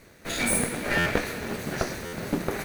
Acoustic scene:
subway station